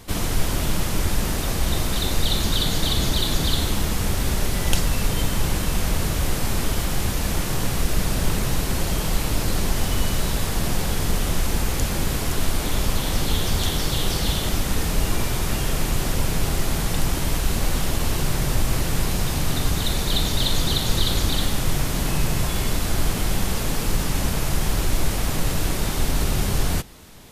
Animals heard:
Hermit Thrush, Ovenbird